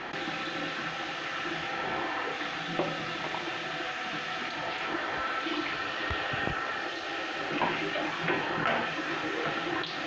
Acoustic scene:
restroom